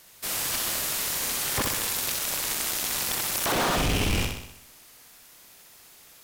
live modular jamb
annoying, digital, harsh, live, modular, noise, synth